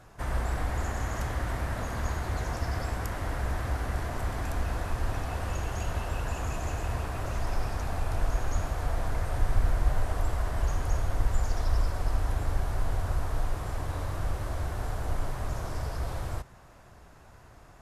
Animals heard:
Black-capped Chickadee, unidentified bird